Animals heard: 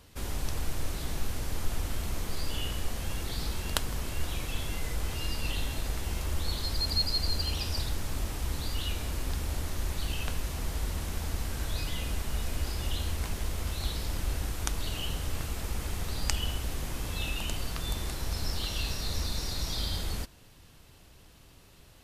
Hermit Thrush, Ovenbird, Red-breasted Nuthatch, Red-eyed Vireo, Yellow-rumped Warbler